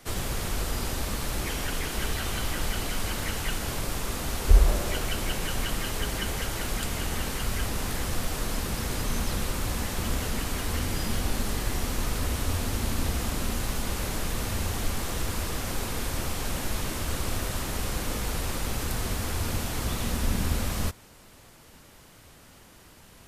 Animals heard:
Steller's Jay, Townsend's Warbler